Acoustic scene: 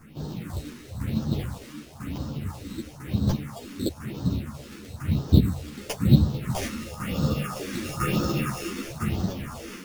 residential area